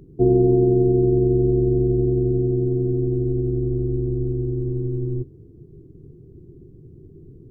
Deep Bell
This is a remix of a high bell. After some complex filtering and re-pitching, here it is!